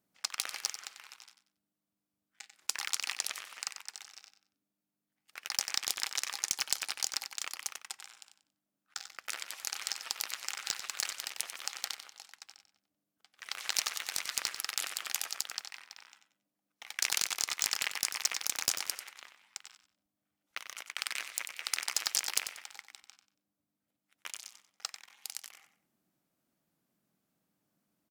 Different sounds from a spraypaint, recorded close-up with a MKH8060